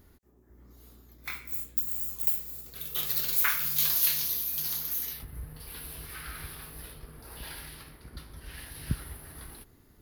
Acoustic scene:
restroom